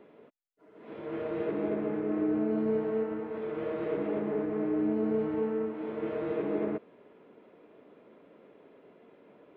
Strange Signal
effect, sound-effect, sfx, sci-fi, fx, haunted, sound-design, horror